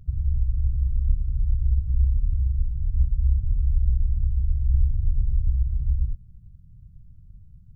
Deep Space Ambiance
Alien, Ambiance, Deep, Electronic, Futuristic, Futuristic-Machines, Landing, Machines, Mechanical, Noise, Sci-fi, Space, Spacecraft, Spaceship, Take-off, UFO